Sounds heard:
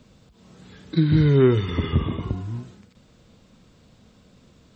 human voice